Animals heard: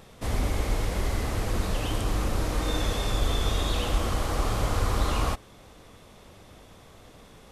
Blue Jay, Red-eyed Vireo